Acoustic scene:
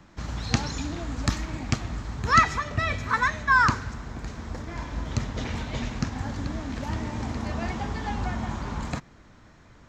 residential area